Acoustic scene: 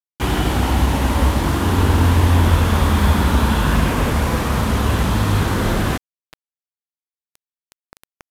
street